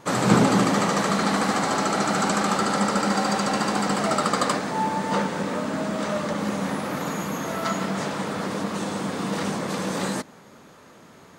obras especulosas
especulation, field-recording, n, escavadoras, construction, obras, especulaci